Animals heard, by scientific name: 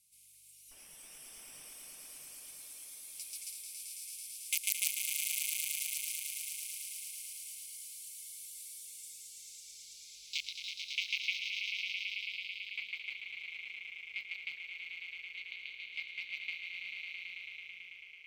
Poecilimon zimmeri